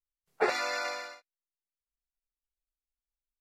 Metal Gear Solid Alarm
Played on a Casio keyboard.
alarm, effects, exclamation, gear, homemade, jumpscare, metal, sfx, solid